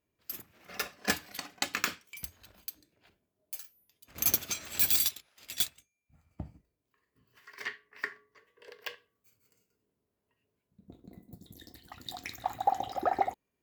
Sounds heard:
cutlery dishes, running water